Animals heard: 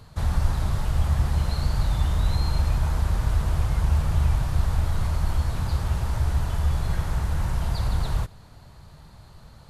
American Goldfinch, Common Yellowthroat, Eastern Wood-Pewee